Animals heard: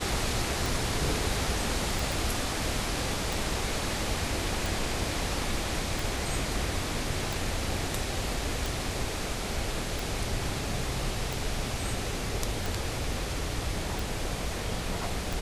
Northern Cardinal